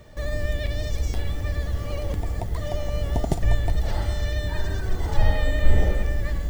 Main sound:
mosquito